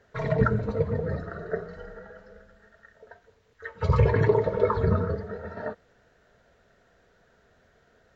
Monster Growl 2 (Water SFX remixed)
Took the part of the recording where I was just playing around with the plug in the sink and slowed it down to get this agitated monstrous growl. Enjoy!
Monster, water, Growl